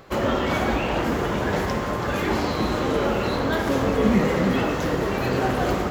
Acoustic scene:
crowded indoor